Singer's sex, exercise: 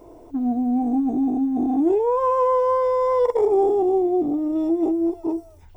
male, long tones